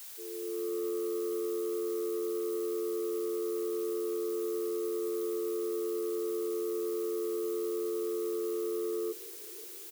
Dial Tone
Tone generated on a landline phone when phone line is active and ready for use. Created from scratch using signal generators.